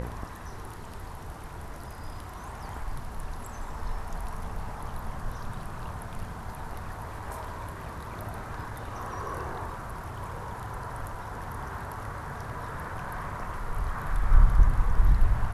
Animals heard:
Brown-headed Cowbird, Northern Cardinal